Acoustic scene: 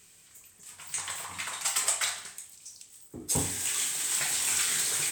restroom